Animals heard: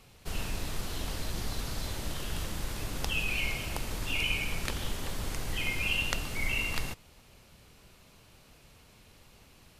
American Robin, Ovenbird, Red-eyed Vireo